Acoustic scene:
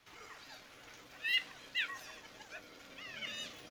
park